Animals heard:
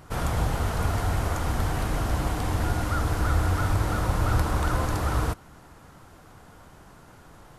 American Crow